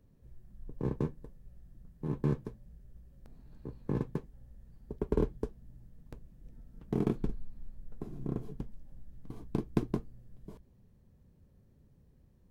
13B Pasos en madera
Steps on a wood floor